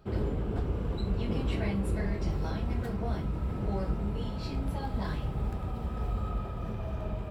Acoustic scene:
subway